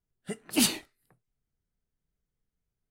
I accidentally sneezed while testing audio levels but it happened to be self-contained with the right volume for an isolated sound effect! Recorded on my new Blue Yeti Nano with noise reduction applied.
I wasn't really prepared when it happened so there might be some minor clicking/noise and I couldn't really remove it. Free for anyone to use and I'd love to know if anyone includes it in their projects!